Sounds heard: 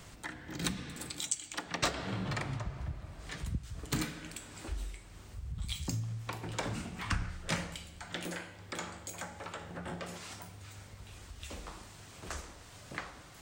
door open close, footsteps, keychain